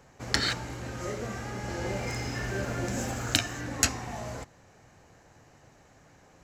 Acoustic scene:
restaurant